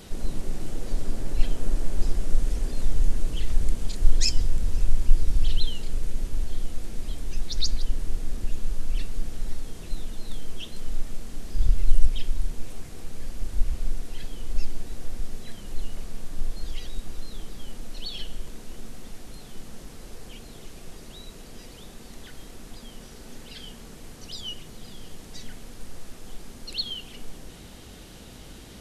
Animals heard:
Hawaii Amakihi